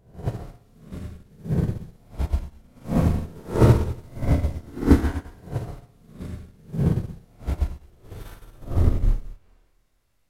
The sound of someone walking up a carpeted staircase in slippers